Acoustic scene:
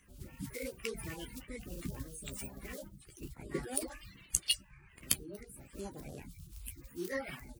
crowded indoor